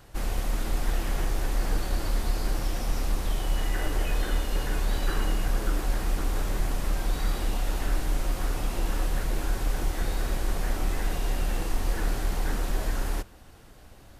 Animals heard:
Hermit Thrush, Northern Parula, Red-winged Blackbird